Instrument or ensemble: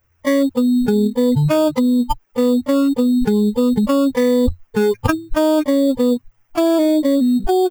acoustic guitar